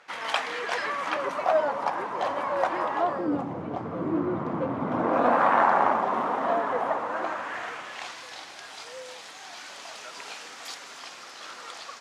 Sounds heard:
livestock and farm animals and working animals, animal